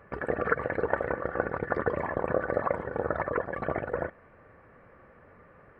sink washbasin faucet hydrophone03
A hydrophone in a full washbasin, which is filled with water.
dribble, faucet, hydrophone, sink, underwater, washbasin, washbowl, water